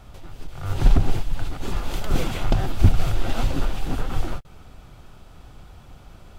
Wiggling in seat MOVEPress
Harsh rappid movement on a seat.
movement, noise, seat